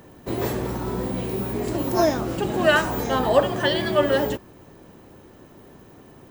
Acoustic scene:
cafe